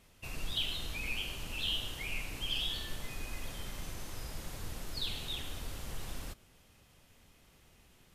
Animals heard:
Black-throated Green Warbler, Blue-headed Vireo, Hermit Thrush, Scarlet Tanager